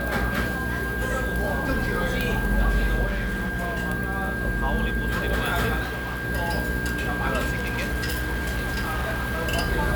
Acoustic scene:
crowded indoor